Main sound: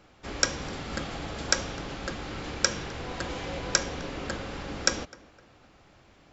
valve